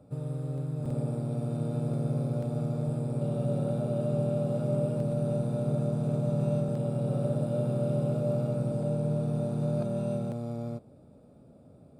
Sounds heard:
singing, human voice